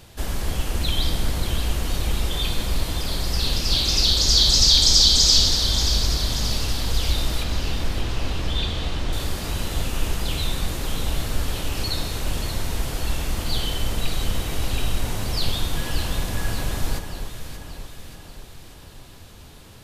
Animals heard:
Blue Jay, Blue-headed Vireo, Ovenbird